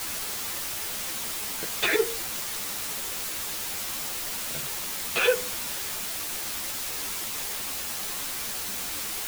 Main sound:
sneeze